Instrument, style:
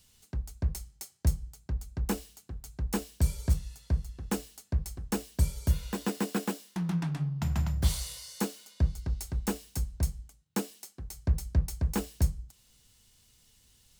drum kit, hiphop